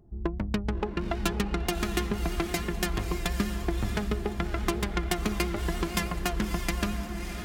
Loop created using Lokomotive VST from Arketype Instruments.